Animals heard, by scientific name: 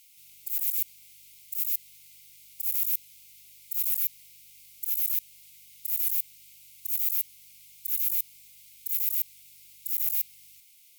Ephippigerida areolaria